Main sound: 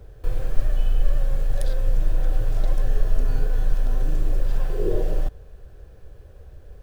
mosquito